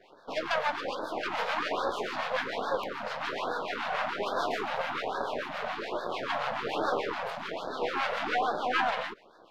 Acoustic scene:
restaurant